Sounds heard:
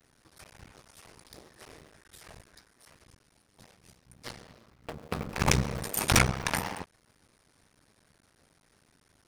door open close, footsteps, keychain